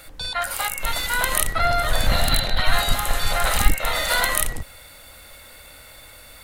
SoundScape GPSUK dila sharif oliver 5W
cityrings, galliard, soundscape